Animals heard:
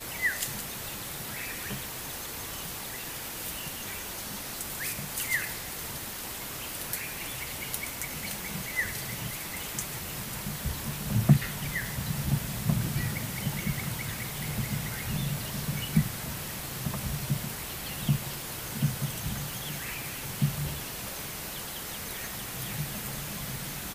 African Black-headed Oriole